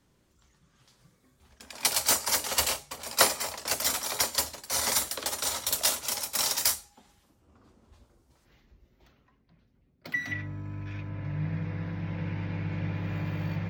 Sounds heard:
cutlery dishes, microwave